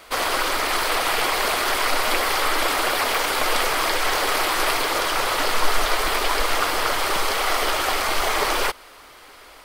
Cascading Water #3
Water Feature at Uni
water, field-recording, fountain